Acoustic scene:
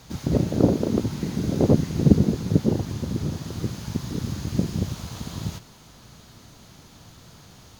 park